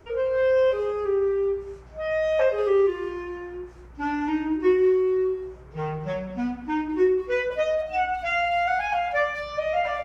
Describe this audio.
Saint Seans Sonata for Clarinet practice performance session